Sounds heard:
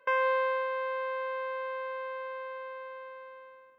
keyboard (musical), musical instrument, music